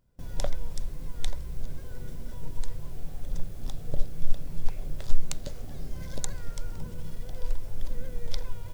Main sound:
mosquito